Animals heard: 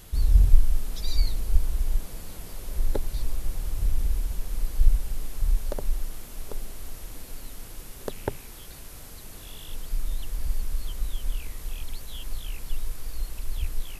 Eurasian Skylark, Hawaii Amakihi